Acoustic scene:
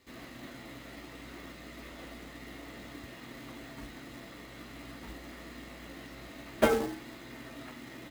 kitchen